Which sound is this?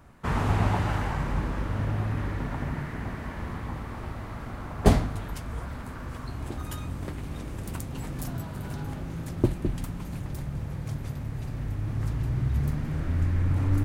The sound of a bunch of cars and trucks driving by on a busy street. A door opens periodically nearby. Extremely loopable. (Sorry about that, by the way. I had to disguise it with a car-door opening. you can work on that if you want to.)
field-recording, automobiles, horseless-carridges, loop, cars, trucks, noise